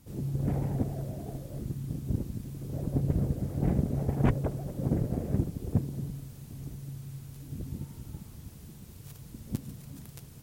Contact mic recording of bronze sculpture “Bronco Buster” by A Phimister Proctor ca. 1915. Recorded February 20, 2011 using a Sony PCM-D50 recorder with Schertler DYN-E-SET wired mic; this recording made from the front left hoof. Normalized, with a few pops removed.